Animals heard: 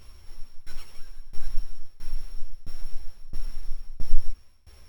Band-rumped Storm-Petrel